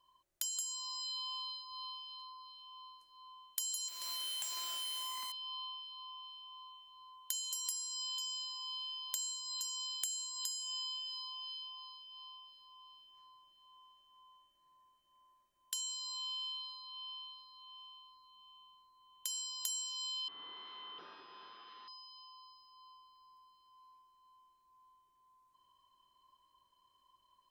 Korean Bell, Korea, Bell
Bell, Korea, Korean